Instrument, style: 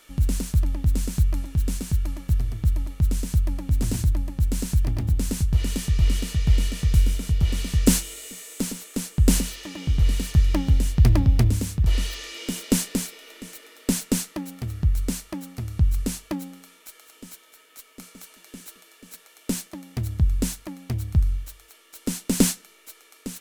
drum kit, jazz